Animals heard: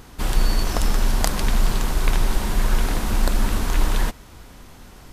Hermit Thrush